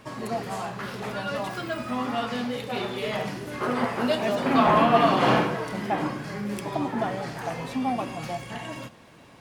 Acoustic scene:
crowded indoor